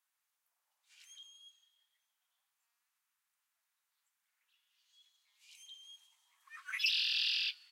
Redwing Blackbird - Miner's Marsh
A close-up field-recording of a red-winged blackbird in Miner's Marsh, Kentville, Nova Scotia. This file has been more heavily post-processed in iZotope RX than I typically do but there was a conversation nearby that spoiled the take. That said, the birdsong is very front and center and easy to extract if necessary.
Post cleanup in iZotope RX 7.